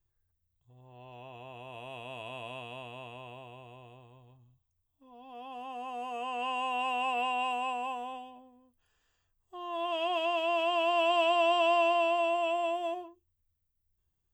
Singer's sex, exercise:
male, long tones